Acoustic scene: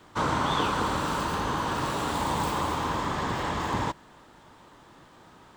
street